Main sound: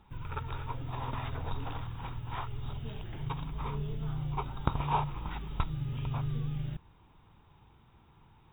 mosquito